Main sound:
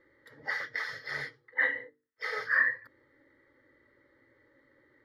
sniff